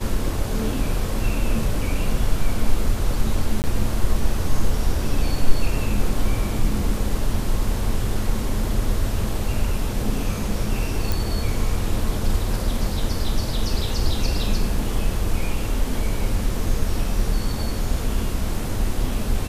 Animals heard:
American Robin, Black-throated Green Warbler, Ovenbird